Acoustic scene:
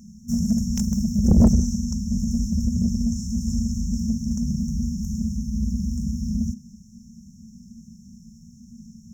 residential area